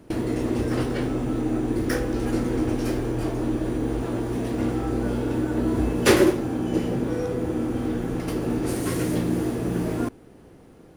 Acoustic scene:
cafe